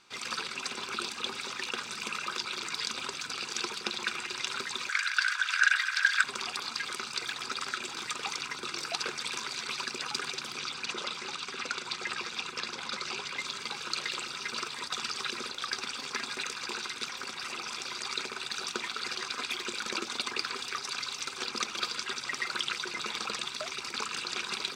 gurgling water in the mountains
gurgling water river in the mountains
air, gemericik, gurgle, mountain, river, water